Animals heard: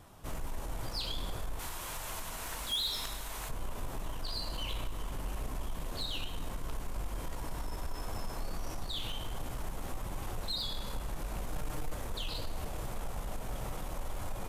American Robin, Black-throated Green Warbler, Blue-headed Vireo, Yellow-bellied Sapsucker